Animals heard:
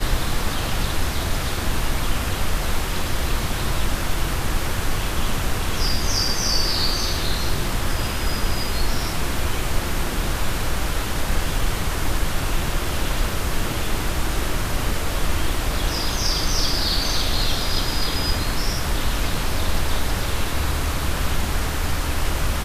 Black-throated Green Warbler, Louisiana Waterthrush, Ovenbird